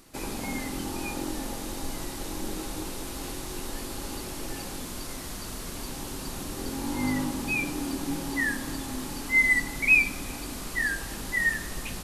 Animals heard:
Yellow-backed Oriole